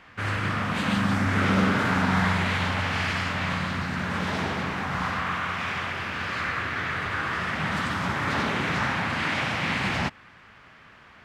HIGHWAY TRAFFIC passby of cars, trucks and motorbike - 20 meters
Highway traffic, multiple passby of cars, trucks and motorbike, recorded at different distances, stereo AB setup.
Recorded on february 2018, CAEN, FRANCE
Setup : AKG C451 AB setup - Sounddevices 442 - Fostex Fr2le
Highway, traffic, cars, passby, motorbike, trucks